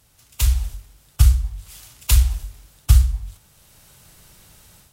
Sonido de pasos de criatura grande